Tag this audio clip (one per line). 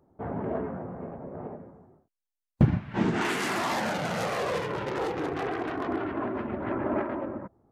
Combat
Gun
Rocket